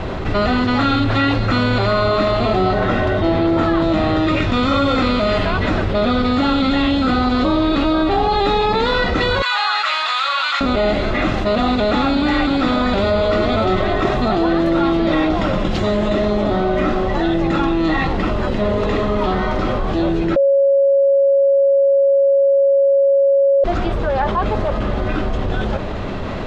Sax player plays mixture of hit songs at the riverfront of Astana, Jul 16, OMNI mics
Sax player plays mixture of hit songs at the riverfront of Astana city, Kazakhstan, Jul 16, Roland R-26's OMNI mics
Kazakhstan, sax, street, street-musician, ambience, people, crowd, Astana, music, musician